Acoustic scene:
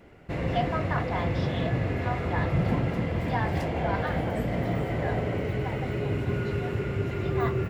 subway